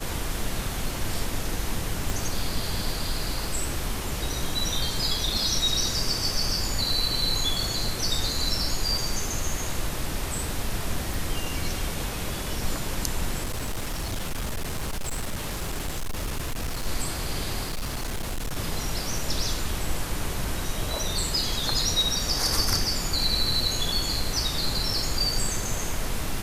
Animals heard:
Golden-crowned Kinglet, Hermit Thrush, Magnolia Warbler, Pine Warbler, Winter Wren